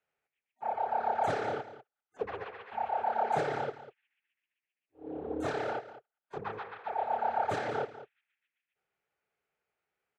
Pew loop (115bpm)
Loop made by chopping up prepared piano samples, pitching those and putting a granular delay on top of that.
airy, industrial, resonator, rhythmic, techno